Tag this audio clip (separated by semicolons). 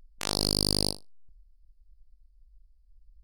5; Ace; Ambiance; atmosphere; dj; effect; electronic; electronica; Erokia; fruity; live; Loop; music; musicbox; note; pack; Piano; Random; Recording; sample; samples; sound; stab; stabs; this; three